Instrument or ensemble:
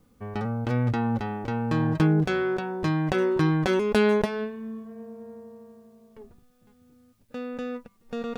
acoustic guitar